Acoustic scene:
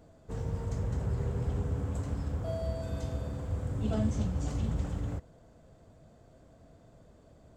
bus